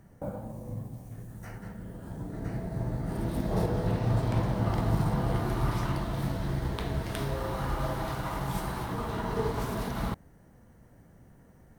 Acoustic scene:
elevator